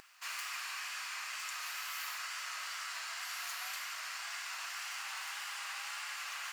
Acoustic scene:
subway